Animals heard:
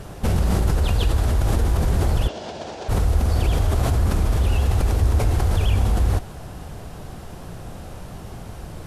Red-eyed Vireo